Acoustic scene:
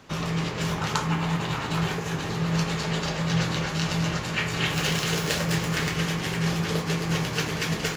restroom